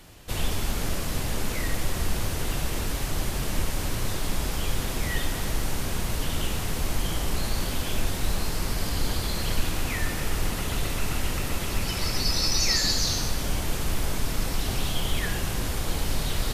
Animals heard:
Chestnut-sided Warbler, Ovenbird, Pileated Woodpecker, Pine Warbler, Red-eyed Vireo